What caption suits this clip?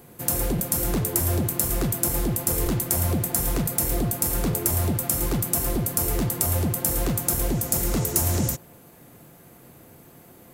club mix demo like ibiza done on Ableton Live by kris klavenes
hi did this on Ableton Live using crossfade on Ableton hope u like it :)
club, dance, Ibiza, rave, techno, trance, wave